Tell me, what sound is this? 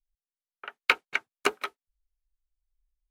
A Simple Button recorded with Zoom H6 In Studio Conditions Check out entire Buttons and levers pack!
sfx, button, sound, game, buttons, switch, button-click, click, push, press, plastic